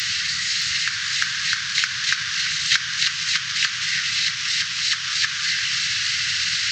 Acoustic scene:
kitchen